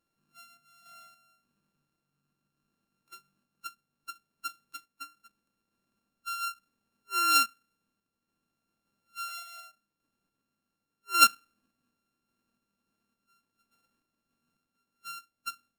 This is a "squeak" sound from my teapot's handle ! Recorded with Sony PCM-D50
teapot, metal, squeak